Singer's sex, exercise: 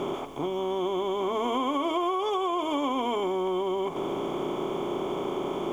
male, scales